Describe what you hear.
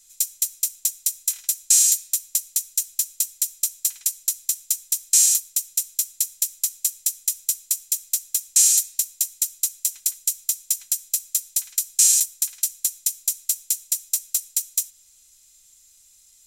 140-hi-hat loop
hihat, hi-hats, hihats, loop